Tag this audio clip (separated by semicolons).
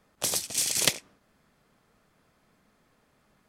tape; Meter